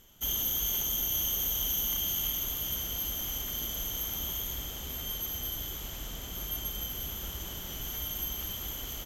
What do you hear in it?
Bako National Park, Borneo Island, Rain Forest Ambience daytime 01.10.2013 Roland R-26 OMNI Mics
Recording made with Roland R-26 OMNI Mics at Bako National Park, Borneo Island, Rainforest ambience during daytime of 01.10.2013
Very loud cicadas included)
Borneo, cicadas, tropical, rainforest, exotic, Malaysia, field-recording, insects, jungle, ambience, loud